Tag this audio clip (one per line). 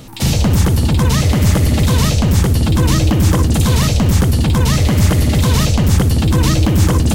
loop
loud
industrial
hard
techno